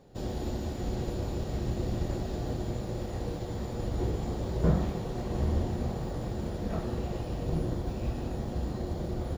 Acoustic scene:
elevator